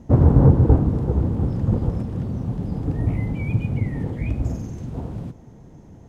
Our local Blackbird sings away,not going to be out done by the thunder.